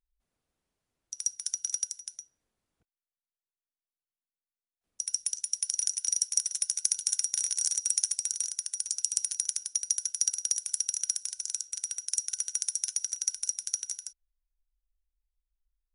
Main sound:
bell